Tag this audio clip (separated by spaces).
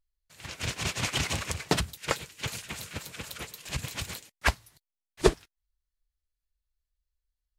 cartoon foley jump kick kung-fu